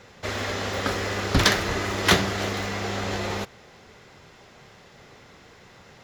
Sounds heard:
door open close, keychain, vacuum cleaner